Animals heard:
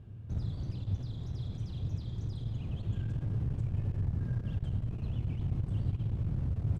Blue Jay, Eastern Wood pewee, Ovenbird, Red-eyed Vireo